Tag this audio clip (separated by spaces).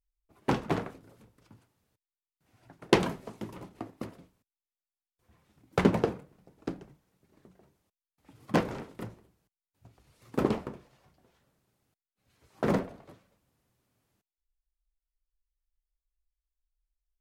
cardboard debris drop